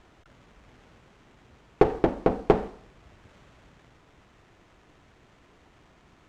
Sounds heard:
knock, door, domestic sounds and home sounds